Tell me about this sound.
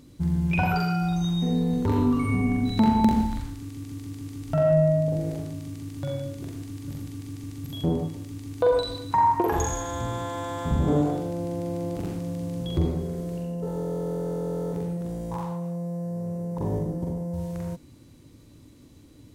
4th version of random patch 62
artificial, electronic, random